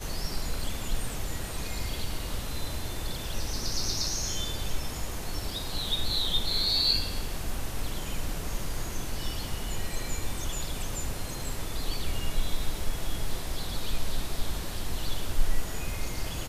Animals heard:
Black-capped Chickadee, Black-throated Blue Warbler, Blackburnian Warbler, Brown Creeper, Ovenbird, Red-eyed Vireo, Wood Thrush